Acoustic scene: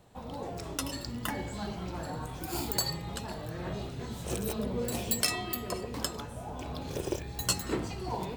restaurant